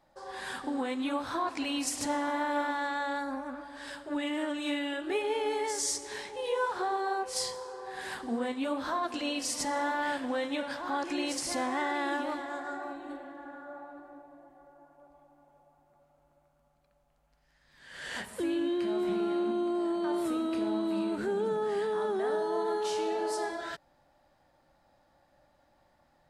Hi, this is me doing a song of mine, called April Rain, vocals only.... you can do what you want with this vocal, I'd love any feedback on what its been used for.many thanks :-)
damp, female, field, mix, recording, slightly, song, voal, vocals, whole